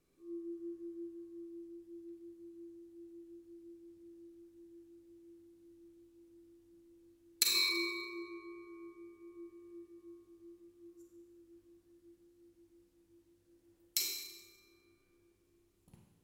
sounding of a metal gong, various approaches